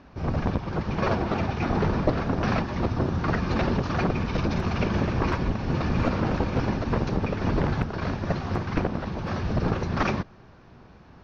The Steamer Train "La'al Ratty", Lakes District, UK
The sound of "La'al Ratty", a small gauge train between Dalegarth and Ravenglass, Lakes District, UK. Recorded on 2009.09.21 between 11:40-12:20.
lakes-district, railways, steamer, train, uk